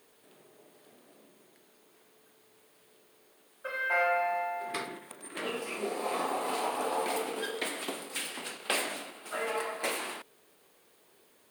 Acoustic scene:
elevator